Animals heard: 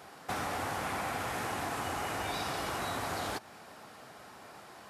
Ovenbird